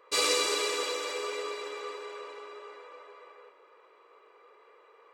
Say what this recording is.
inoe tjing - Part 3
a very nice synthetic spooky hit. made this with a reaktor ensemble.
hit, industrial, scary